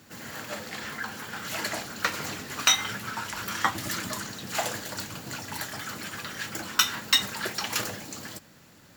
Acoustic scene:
kitchen